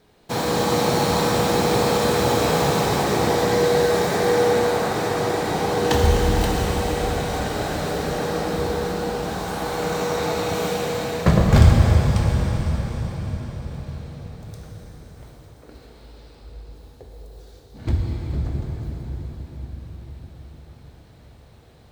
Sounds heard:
door open close, footsteps, vacuum cleaner, wardrobe drawer open close